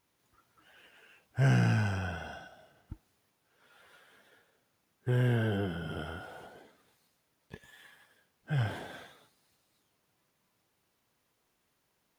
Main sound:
sigh